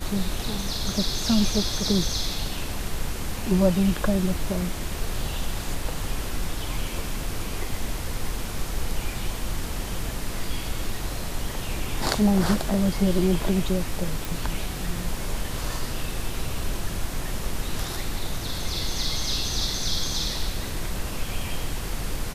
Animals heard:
Ovenbird, Red-eyed Vireo